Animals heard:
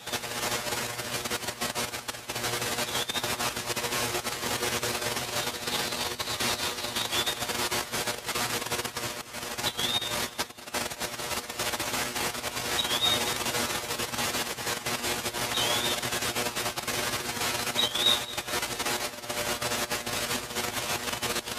Ovenbird, Yellow-bellied Flycatcher